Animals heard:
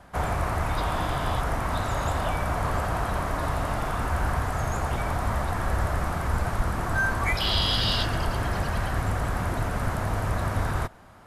Red-winged Blackbird, Tufted Titmouse